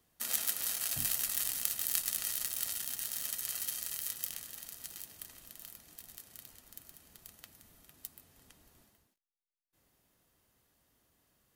Household - Kitchen - Frying Pan Sizzle
Frying pan on electric hob - dropping water on to the dry pan.
Frying, fizz, Pan, fry, sizzle, Frying-Pan, fizzling, cook